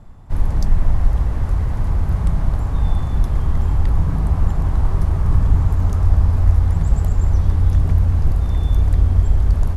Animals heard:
Black-capped Chickadee